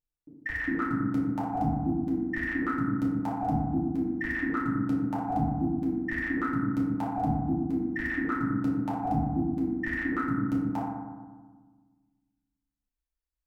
qqq-loop-128bpm
Created with FL Studio's "Gross Beat" plugin. Sounds good on a 4/4 beat, kinda circusy. 128 bpm.
128bpm, beeps, circus, gated, loop, synth